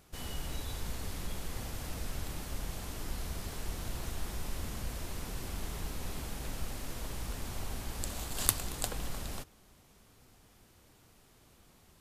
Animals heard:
Hermit Thrush